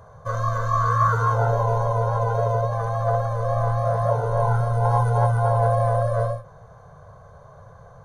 This sample was created in Ableton Live 7 using my own voice put through a series of VST plug-ins. I cannot be precise on the exact plug-ins used and their order or settings (sorry, did not make a note at the time!). For this sample, I ran my voice through two different pitch-shifting VST plug-ins in parallel and then into a phaser and vocoder plug-ins.
alien, effects, vocoder